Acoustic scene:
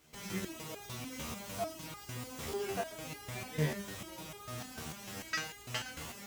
restaurant